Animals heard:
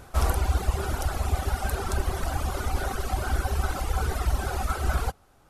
Canada Goose